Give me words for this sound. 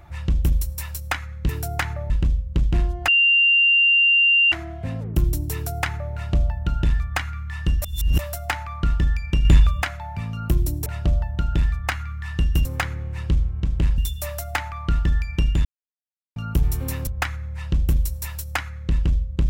Hip Hop BACKGROUND
Made sound with Magix Music Maker. This is a very laid back sound. It may be too long.